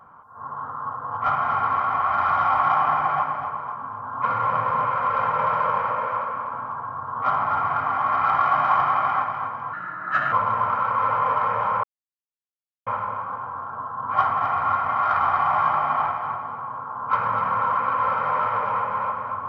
Breathing Man Machine 2
A new breath of an android, robot, a machine or an alien. created with the plex synthesizer.
This time: more FX.... guitar amp, stomps, chorus....
alien, android, artificial, bionic, cyborg, galaxy, machine, mechanical, robot, space, spaceship